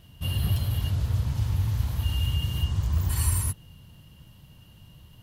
Tram sound brakes
Sound of tram on the turn. Brakes squeals.
brakes, train, tram, tramway, transport